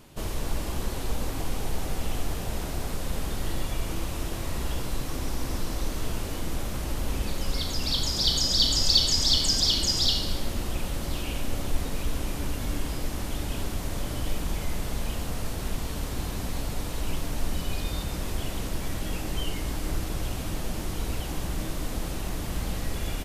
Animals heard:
Black-throated Blue Warbler, Ovenbird, Wood Thrush